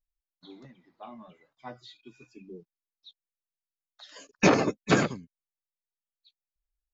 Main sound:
cough